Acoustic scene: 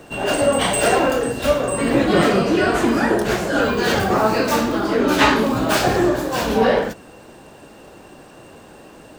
cafe